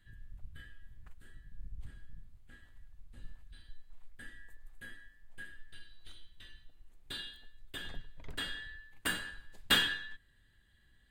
Schmiede reinkommen
Walking from street into an old smithy
3d-recording, anvil, binaural, country, country-life, countryside, field-recording, smithy, village